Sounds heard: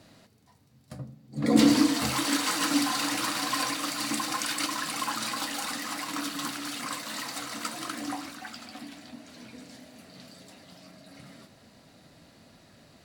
toilet flushing